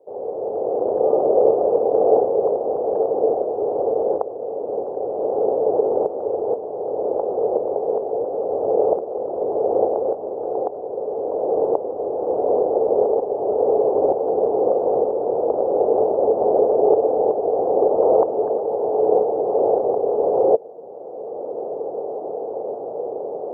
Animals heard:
Canada Goose